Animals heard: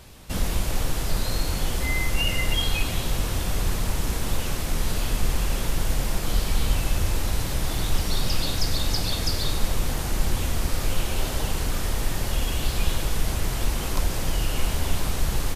Hermit Thrush, Ovenbird, Red-eyed Vireo